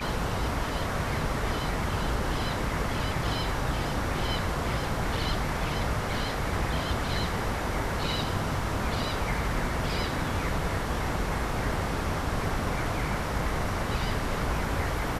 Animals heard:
Bronze-winged Parrot